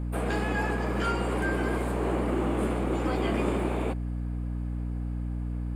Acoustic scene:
subway